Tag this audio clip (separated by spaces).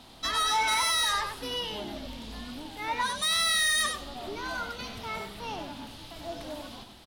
children kids parents park playing